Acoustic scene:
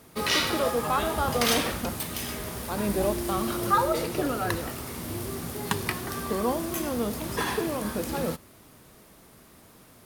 restaurant